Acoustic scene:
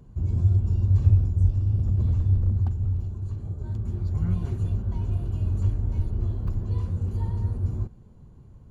car